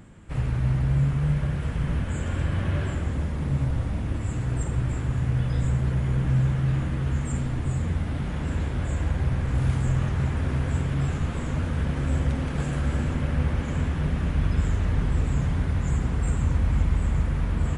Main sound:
bus